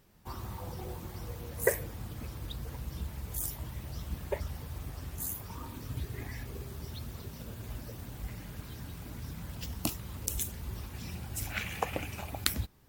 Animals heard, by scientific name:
Chorthippus brunneus